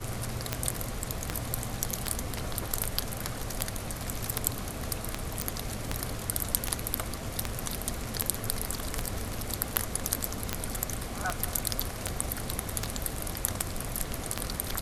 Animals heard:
Canada Goose